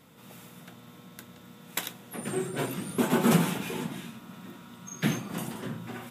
Dover Impulse Traction elevator closing
Recorded in 2012 with an iPhone 4S.
closing, doors, elevator, close, door